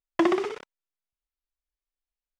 hitting a Pringles Can + FX